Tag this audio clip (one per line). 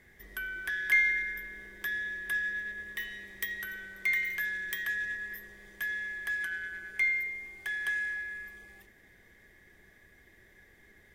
antique
lo-fi
music-box
silent-night
wind-up